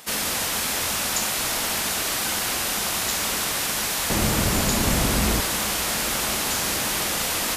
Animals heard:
Golden-crowned Kinglet